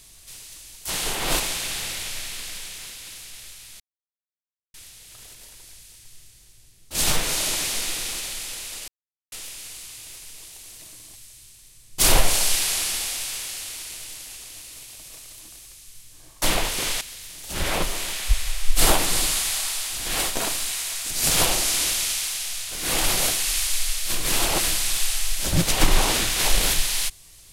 Waves Effect
Wave sounds I made with a box of styrofoam and some reverb.
surfing, waves, shore, seaside, wave, water, coast, beach, ocean, sea, splash, surf